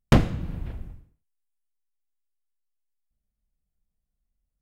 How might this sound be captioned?
Explosive 1 v3 [DOD 130303]
tnt, army, military, damage, gun, explosive, explosion, attacking, artillery, weapon, counter-strike, guns, destruction, bang, shot, tank, destructive, kaboom